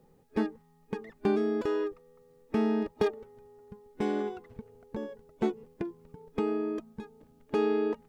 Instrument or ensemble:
acoustic guitar